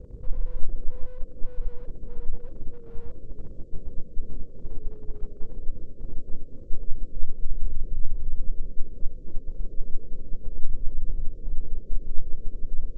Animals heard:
Hawaiian Petrel